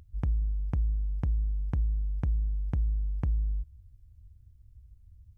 homemade beat loop in live 7 using non sample based synth instrument.
4x4, beat, deep, drum, electronic, house, kick, loop, part, synth, techno